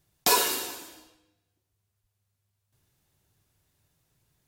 Hi Hat V4
My own drum recording samples. Recorded in a professional studio environment
Crash, Hi-Hat, Drum-kit